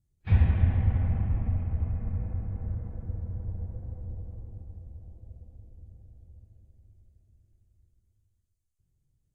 Cinematic Hit
A very cinematic dark hit. Created in Audacity from a deep piano tone I recorded using a Tascam DR-40. I then used the Paulstretch effect to get the final result